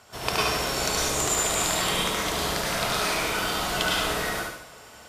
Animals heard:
American Crow, American Robin, Black-throated Green Warbler, Blackburnian Warbler, Red-eyed Vireo